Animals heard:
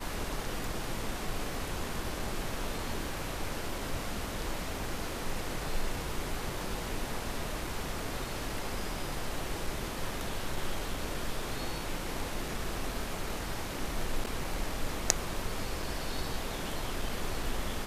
Black-throated Green Warbler, Hermit Thrush, Purple Finch, Yellow-rumped Warbler